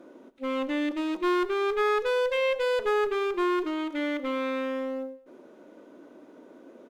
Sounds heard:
wind instrument and woodwind instrument, musical instrument, music